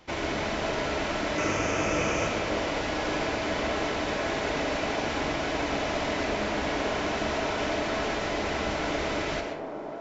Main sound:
fan